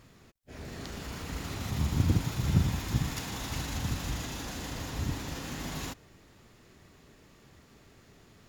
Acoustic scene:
street